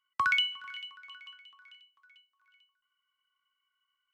MA SFX SysEnter 4
Sound from pack: "Mobile Arcade"
100% FREE!
200 HQ SFX, and loops.
Best used for match3, platformer, runners.
lo-fi, sci-fi, 8-bit, sound-design, freaky, machine, loop, electric, sfx, digital, soundeffect, abstract, effect, future, free-music, noise, game-sfx, electronic, glitch, fx